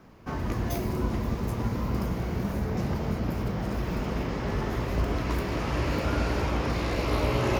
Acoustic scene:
street